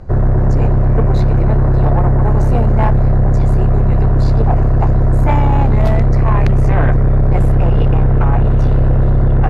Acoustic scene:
car